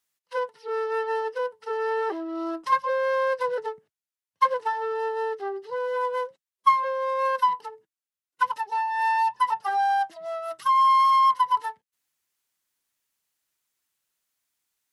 Western Concert Flute 07 - 150bpm - G - New Nation
trap, smooth, music, wind, loop, fun, eastern, recording, woodwind, hip-hip, wood-wind, instrument, rnb, flute, rap, live